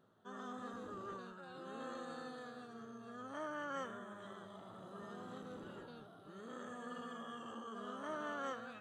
Multi Groan 1
Multiple Zombie groans
zombies, mob, group, brains